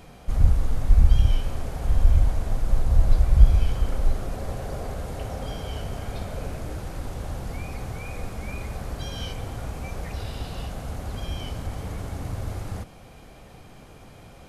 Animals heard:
Blue Jay, Tufted Titmouse